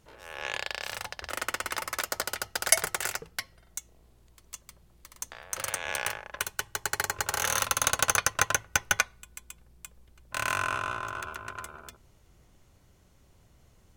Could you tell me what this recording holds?
Squeaky Chair 01B
Close-mic of a super squeaky office chair. This version is slow creaks with more spring noises.
Earthworks TC25 > Marantz PMD661
squeak, groan, popping, pops, creak, snap